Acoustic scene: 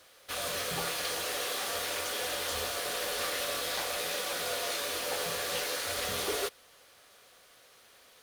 restroom